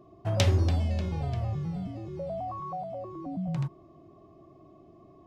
Some haunted drumming somewhere in space.
Made with Roland V-drums, Roland Handsonic and microKorg, recorded with WavePad.